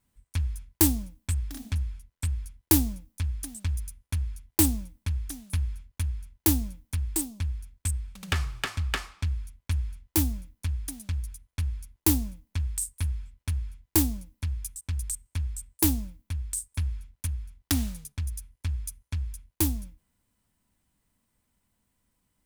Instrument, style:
drum kit, reggae